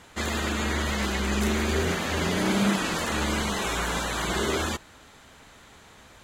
quarry soundscape
this is the soundscape of the quarry site. It' s interesting to listen to the 5 other members of the pack. They're all confined in the same geottaged area, the quarry on river Sabac near Belgrade Serbia. Recorded with Schoeps M/S mikes during the shooting of Nicolas Wagnières's movie "Tranzit". Converted to L/R
noise, soundmark, tranzit, belgrade, river, industry, serbia, field-recording, soundscape